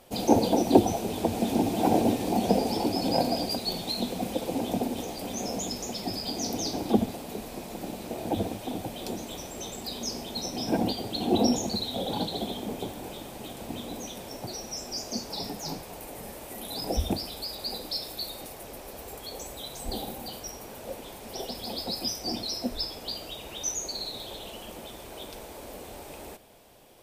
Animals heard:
Brown Woodland-Warbler